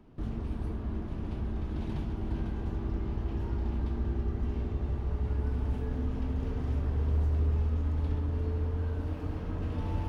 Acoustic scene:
bus